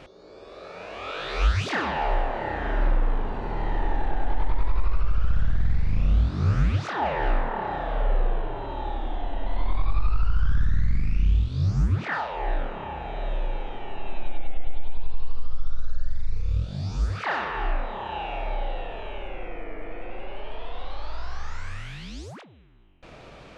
Alien Boomerang 01 Bassy
24_48-Some experimentation with various plugs produced this noise.
sound, drone, texture, experiment, synth, alien, design, bassy, synthesized